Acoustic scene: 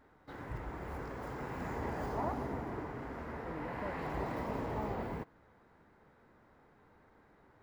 residential area